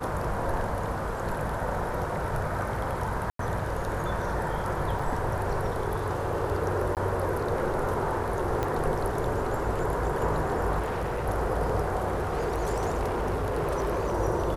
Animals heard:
Song Sparrow, Wood Duck